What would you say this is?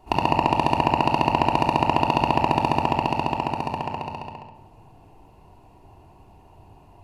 bumbling around with the KC2